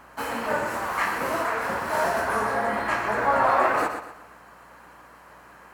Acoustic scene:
cafe